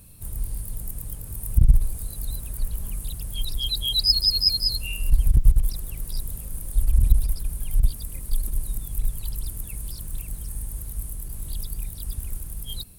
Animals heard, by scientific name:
Decticus verrucivorus